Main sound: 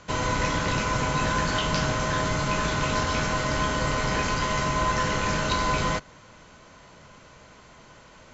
pump